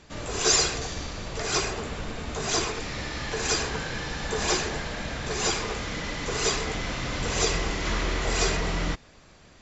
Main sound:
slide rail